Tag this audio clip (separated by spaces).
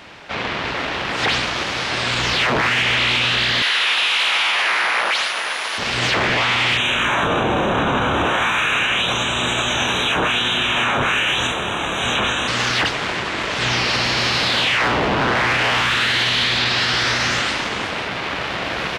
Interference Noise Radio Radio-Static Static